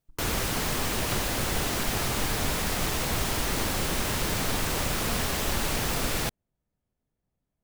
Table Slam Open Fist